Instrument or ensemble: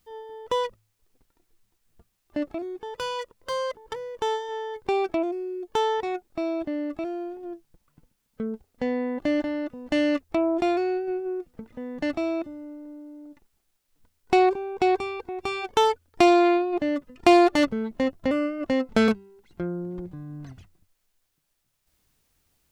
acoustic guitar